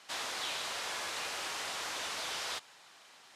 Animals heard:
Blue-headed Vireo, Ovenbird